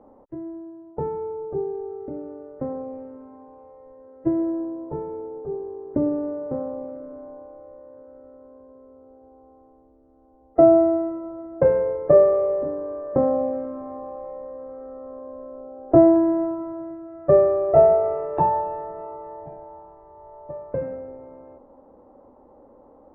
22. Música ambiente
Ambience music relaxing
ambience, music